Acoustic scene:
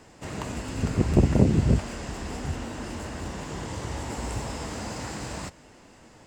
street